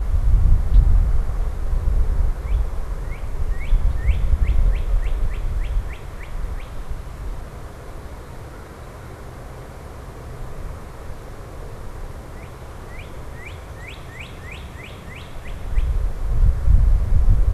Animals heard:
Northern Cardinal, Red-winged Blackbird